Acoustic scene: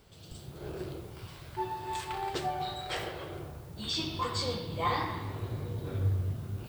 elevator